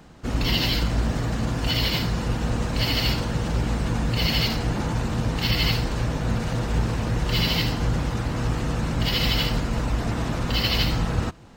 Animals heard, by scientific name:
Pterophylla camellifolia